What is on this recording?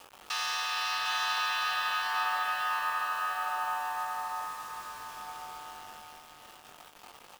Evolver cymbal 2
closed, dave, dsi, evolver, hihat, metallic, smith